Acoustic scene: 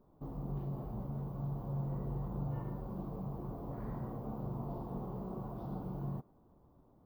elevator